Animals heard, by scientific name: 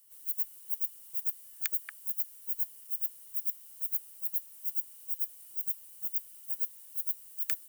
Platycleis intermedia